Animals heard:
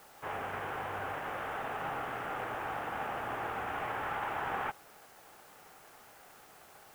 American Robin, Black-capped Chickadee